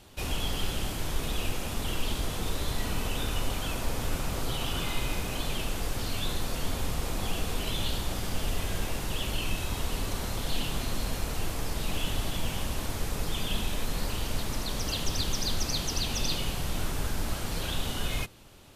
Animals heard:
Eastern Wood pewee, Ovenbird, Red-eyed Vireo, Wood Thrush